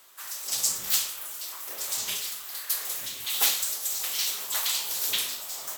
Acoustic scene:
restroom